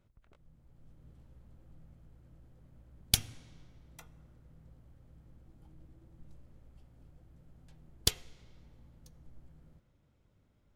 STE-015 Amplifier Stageline On : Of
Power button of a stageline amplifier.
amplifier, button, campus-upf, power, stageline, UPF-CS12